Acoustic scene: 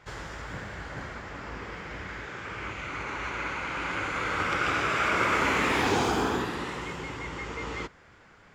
street